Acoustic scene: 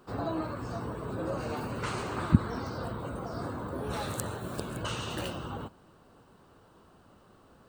park